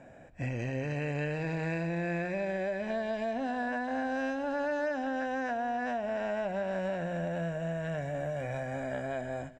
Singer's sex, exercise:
male, scales